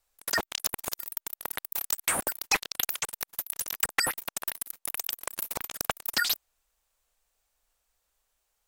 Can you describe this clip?
Cybernetic insects get hurt by the stylus of a record player from outer space. Sample generated via computer synthesis.